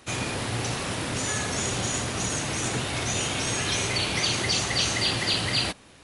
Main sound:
hammer